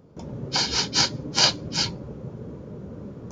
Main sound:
sniff